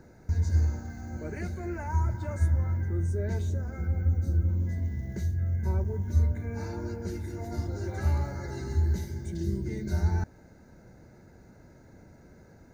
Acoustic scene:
car